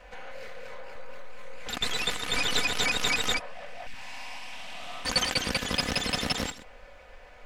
2-bar ambient pad with a glitchy foreground that varies slightly in pitch
2-bar, ambient, click, electronic, glitch, industrial, pad, pitched, processed, rhythmic, sound-design